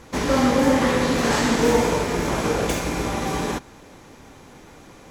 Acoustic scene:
subway station